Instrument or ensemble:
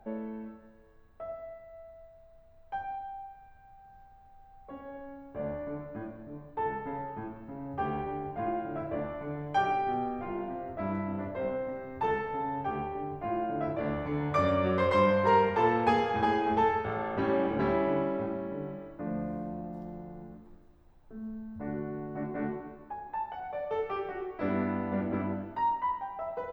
solo piano